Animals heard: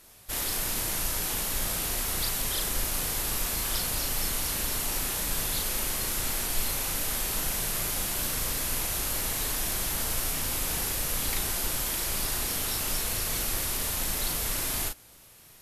Eurasian Skylark, Hawaii Amakihi, House Finch